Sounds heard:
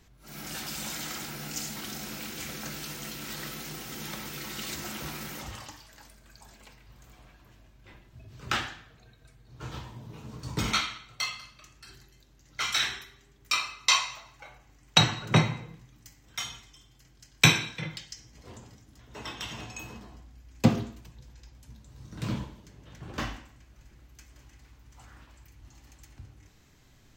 cutlery dishes, running water